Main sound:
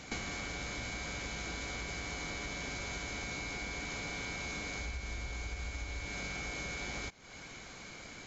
pump